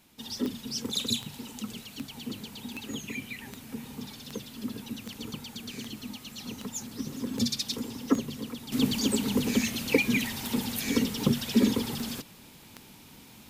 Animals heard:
Mariqua Sunbird, White-headed Buffalo-Weaver